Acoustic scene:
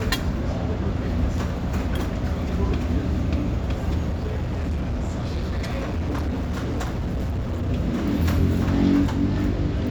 restaurant